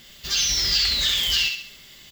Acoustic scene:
park